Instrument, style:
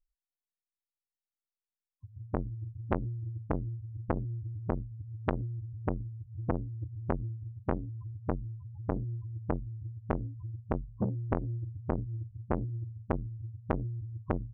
drum kit, rock